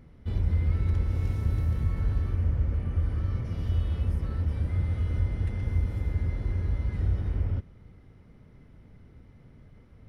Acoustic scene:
car